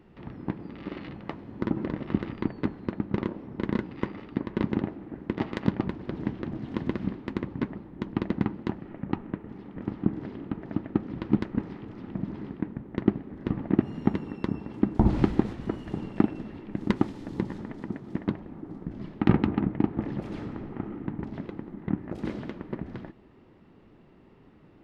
Fireworks Distant
Fireworks in the distance.
new-year, newyear, bang, pyrotechnics, atmosphere, celebration, explosions, fireworks, firework